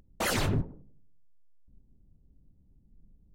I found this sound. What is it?
Medium Blaster
Loud, Pulse, Gun, SciFi, Light, Blaster, Shoot, Gunshot, Fire, videgame, Machine, Shot, Rikochet, Bang, Pew, Rifle, Laser, Heavy